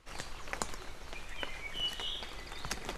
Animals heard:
Apapane